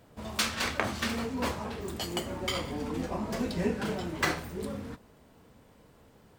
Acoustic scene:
restaurant